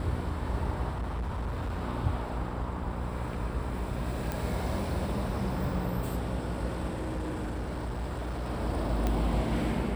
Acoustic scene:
street